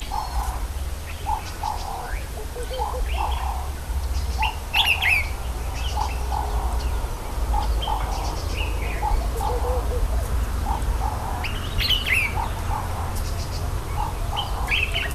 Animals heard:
Common Bulbul